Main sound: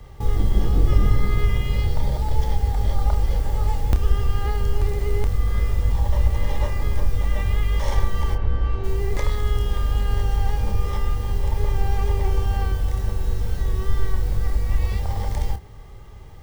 mosquito